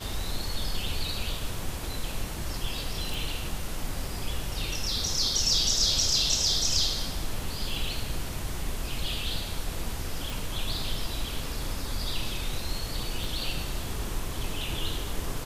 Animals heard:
Eastern Wood pewee, Ovenbird, Red-eyed Vireo